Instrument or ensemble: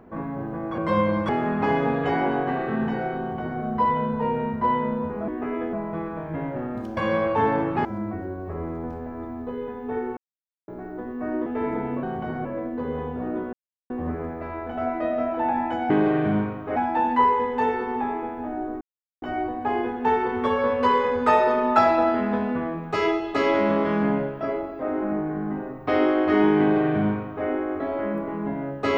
solo piano